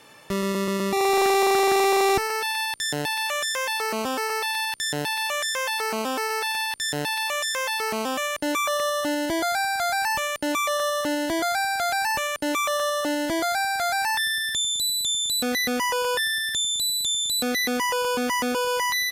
More than Half Pattern 2
nanoloop, drumloops, videogame, gameboy, chiptunes, 8bit, glitch, cheap